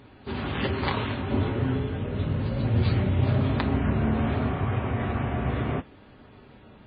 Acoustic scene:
bus